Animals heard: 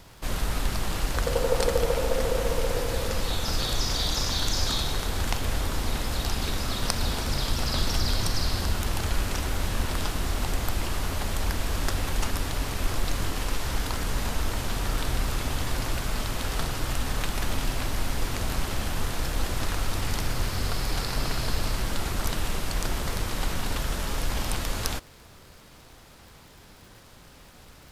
Ovenbird, Pileated Woodpecker, Pine Warbler